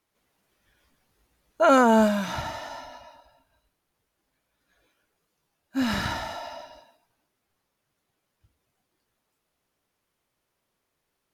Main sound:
sigh